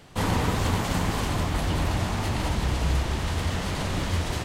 Rainy street in Maribor
A rainy afternoon in Maribor. Different vehicles passing and stopping at the traffic light. Rain and some soft thunder.
field-recording, traffic, rain, city, ambience, cars